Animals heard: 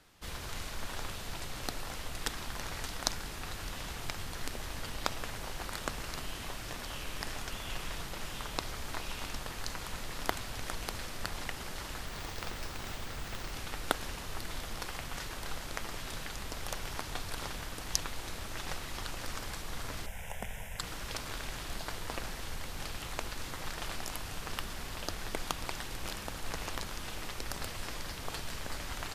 American Robin